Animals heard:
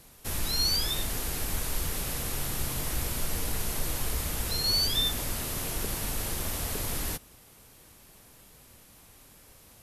Hawaii Amakihi